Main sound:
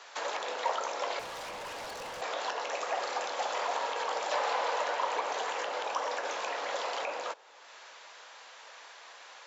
pump